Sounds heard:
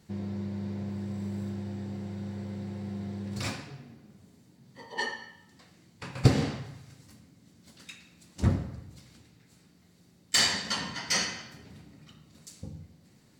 cutlery dishes, door open close, footsteps, light switch, microwave